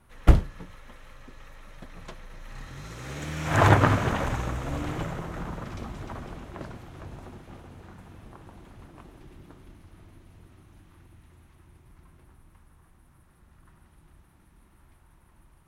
Departure with on field gravel road